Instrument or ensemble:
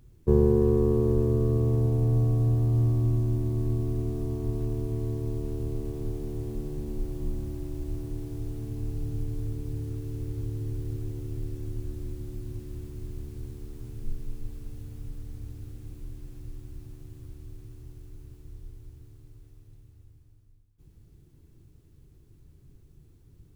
grand piano